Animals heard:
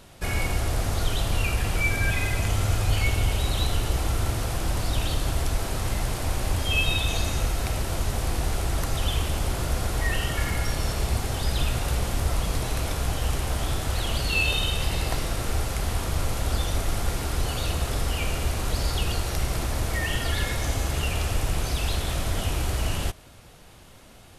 Red-eyed Vireo, Wood Thrush